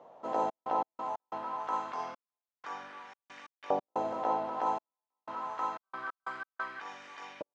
Cass 011 A 4thMonth Loop02
While looking through my old tapes I found some music I made on my Amiga computer around 1998/99.
This tape is now 14 or 15 years old. Some of the music on it was made even earlier. All the music in this cassette was made by me using Amiga's Med or OctaMed programs.
Recording system: not sure. Most likely Grundig CC 430-2
Medium: Sony UX chorme cassette 90 min
Playing back system: LG LX-U561
digital recording: direct input from the stereo headphone port into a Zoom H1 recorder.
Amiga500, cassette, Loop, Sony